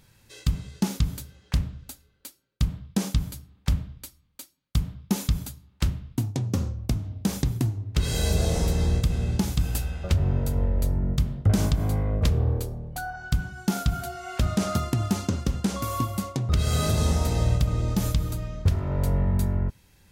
Shades of pure evil
Some music I made in GarageBand for a thing called Victors Crypt!
It's a drumbeat with an eerie dark piano with brighter synth-tones coming in.
I believe it would fit anything creepy, scary, spooky, haunted, fantasy, horror, terrifying, dystopia or whatever comes to mind.
Piano, Ghost, Creepy, Atmosphere